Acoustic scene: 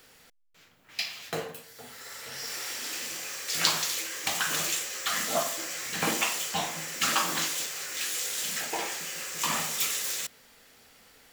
restroom